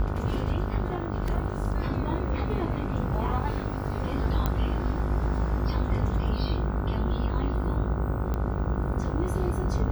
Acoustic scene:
bus